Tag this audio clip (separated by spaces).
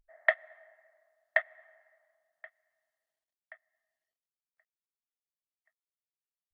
electronic slap